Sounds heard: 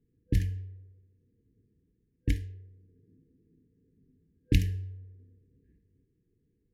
thump and thud